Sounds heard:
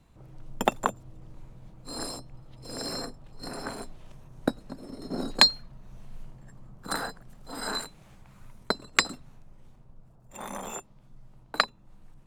chink and clink, glass